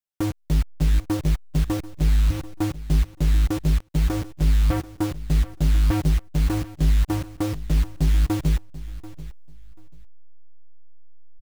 gl-electro-bass-loop-015
This loop was created using Image-Line Morphine synth plugin
bass, dance, electro, electronic, loop, synth, techno, trance